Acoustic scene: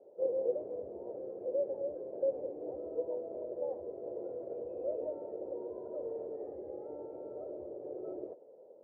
car